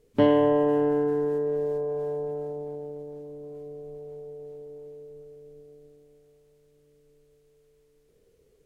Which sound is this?
D open string
open D string on a nylon strung guitar.